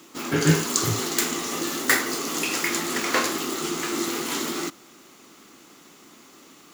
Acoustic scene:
restroom